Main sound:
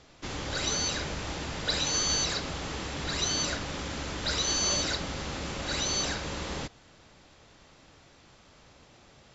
slide rail